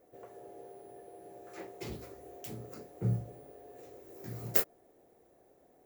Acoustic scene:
elevator